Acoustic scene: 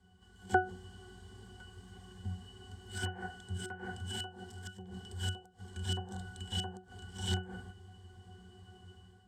kitchen